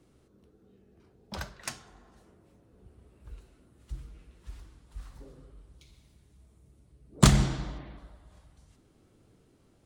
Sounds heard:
door open close, footsteps